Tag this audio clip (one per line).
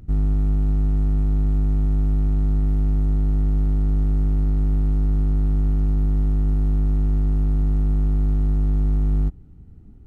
Unit
Alveolus
Rheology
Circuit
Shelf
Signal
Engine
Dual
Battery
Model
Energy
R-Type
Cell
Jitter
Light
Flexfuel
Efficiency
UTV
Path
Electric
ATV
Pulse